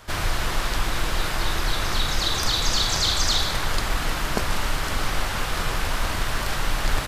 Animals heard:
Ovenbird